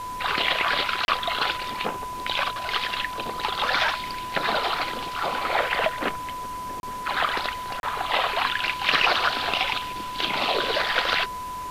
Recording of hand moving in water and plucking of ancient instrument, in 2011.
Recorded on mini-tape recorder